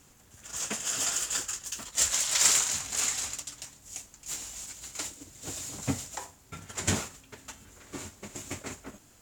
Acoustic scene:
kitchen